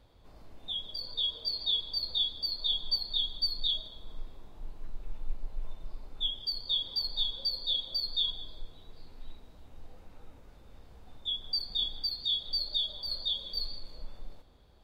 Morning birds spring may Omsk
birds, city, morning, Omsk, pcm-d50, Russia, spring